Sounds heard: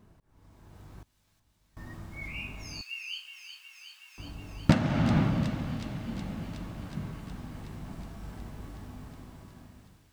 bird, fireworks, explosion, wild animals, animal